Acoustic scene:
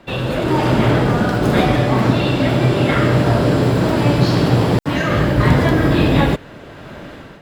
subway station